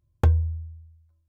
DJEMBE LO KING
The djembe played by a really good musician: these are the little jewels of our studio!
djembe, mono, magoproduction, sample